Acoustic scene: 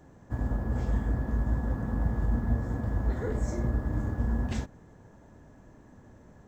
park